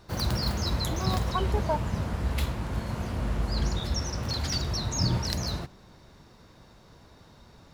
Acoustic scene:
park